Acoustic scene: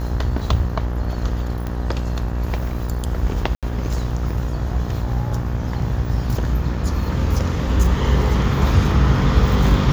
residential area